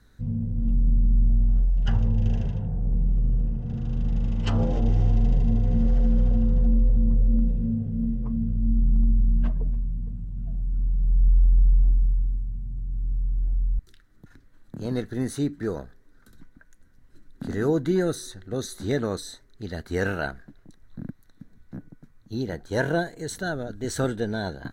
Simply some seconds of harmony, that's all. click.
bass, nice, relaxing, scifi, tool, universal, usage